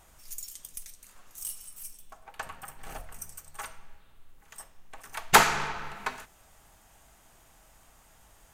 Lock Door Open, key,
Open, Door, Lock